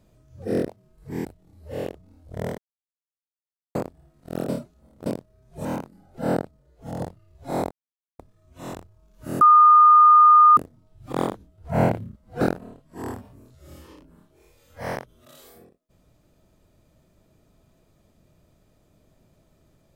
masking tape slow:pitch up
pulling a masking tape strip taut (slow/pitch up manipulated)
masking, pitch